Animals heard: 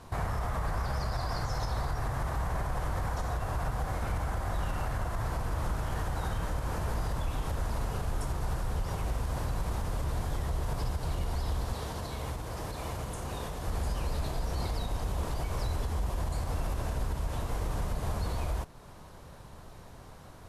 Gray Catbird, Yellow Warbler